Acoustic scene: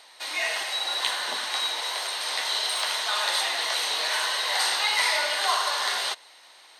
subway station